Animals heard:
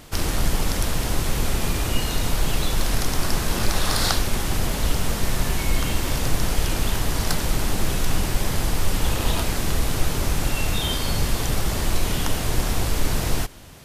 Hermit Thrush